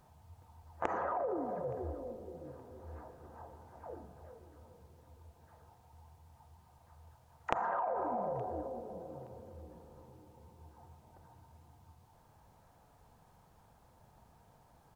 WNIU Radio 04
Contact mic recording of radio tower support cables (former DeKalb, Illinois, USA station WNIU). Characteristic "ray gun" sound when wire is struck.
radio, Schertler, Illinois, tower, sony-pcm-d50, DeKalb, sample, DYN-E-SET, since-demolished, stays, contact, cable, WNIU, wikiGong, contact-microphone, field-recording, NIU